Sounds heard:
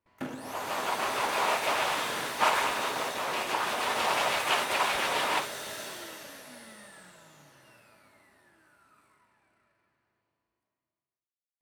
domestic sounds and home sounds